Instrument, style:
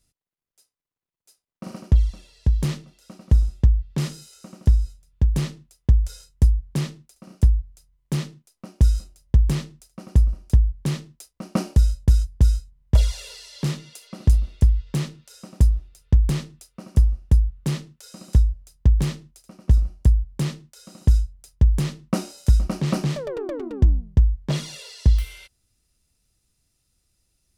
drum kit, rock